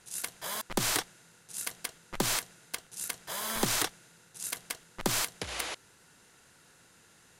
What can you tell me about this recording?
Rhythmic Drum loop using sounds from a Polaroid camera,vinyl scratches and New Era 808 VST. 84BPM , no Kick. Have fun!
84, BPM, Drum, Loop